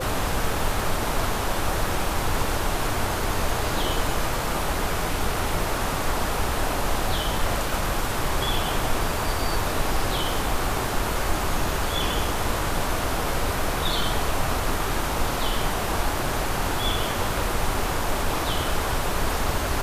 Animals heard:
Black-throated Green Warbler, Blackburnian Warbler, Blue-headed Vireo